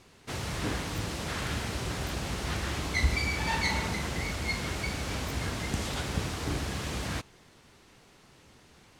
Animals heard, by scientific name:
Phaneroptera nana